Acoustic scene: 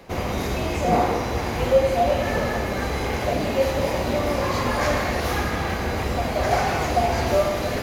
subway station